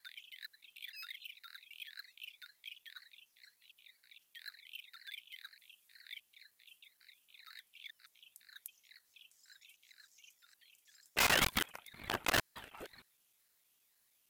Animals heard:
Yellow-breasted Apalis